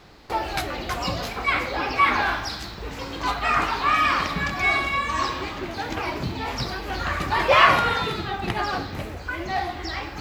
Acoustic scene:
park